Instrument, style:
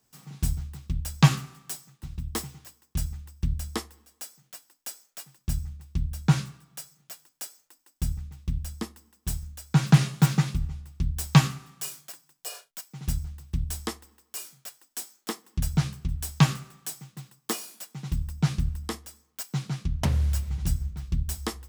drum kit, funk